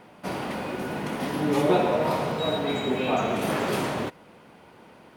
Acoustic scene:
subway station